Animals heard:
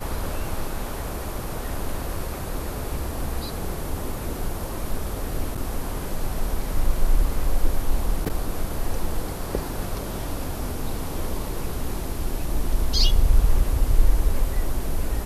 Hawaii Amakihi